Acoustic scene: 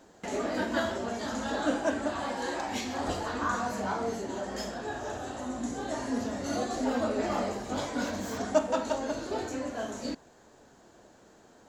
crowded indoor